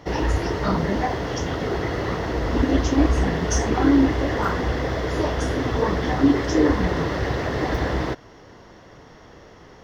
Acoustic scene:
subway